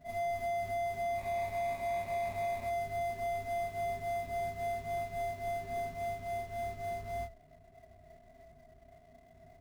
Singing Bowl 3 (small)/ Klangschale 3
Just a simple, clear singing bowl :)